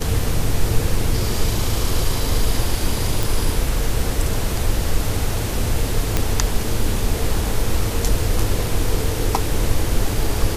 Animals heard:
Dark-eyed Junco, Red Squirrel